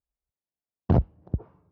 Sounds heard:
fart